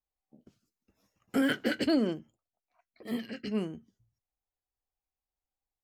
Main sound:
throat clearing